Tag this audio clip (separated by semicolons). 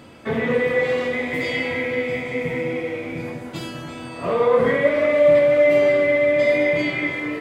ambience; atmosphere; catholic; crowd; field-recording; indoor; mass; music; new-year; people; Philippines; priest; religion; religious; singing; song; soundscape; speaker; voices